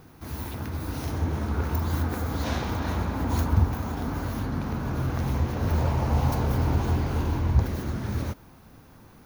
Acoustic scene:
street